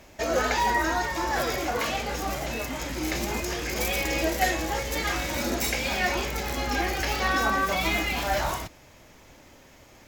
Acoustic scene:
crowded indoor